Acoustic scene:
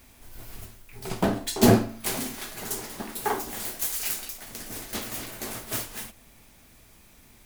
restroom